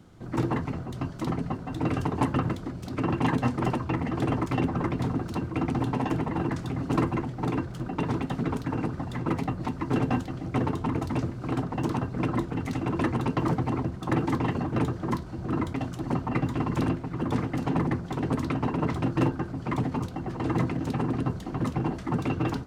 SE MACHINES MILL's mechanism 06 - other perspective
One of the machines in watermill.
rec equipment - MKH 416, Tascam DR-680
factory, industrial, machine, machinery, mill